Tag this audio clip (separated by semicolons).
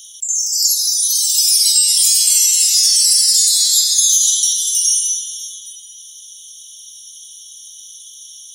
chimes; glissando; orchestral; percussion; wind-chimes; windchimes